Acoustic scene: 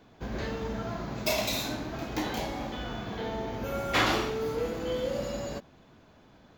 cafe